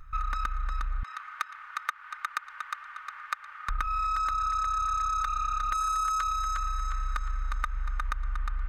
scaryscape thrillfeedcussions
a collection of sinister, granular synthesized sounds, designed to be used in a cinematic way.
movie, fear, creepy, bakground, film, alien, mutant, lab, criminal, illbient, abstract, feedback, cinematic, dark, ambience, experiment, monster, pad, horror, granular, drama, bad, ambient, percussion, atmosphere, filter, noise, effect, electro, drone